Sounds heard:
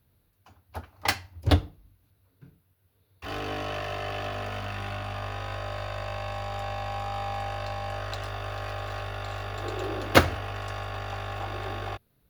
coffee machine, wardrobe drawer open close